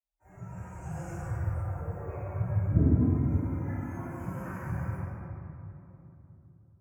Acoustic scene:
street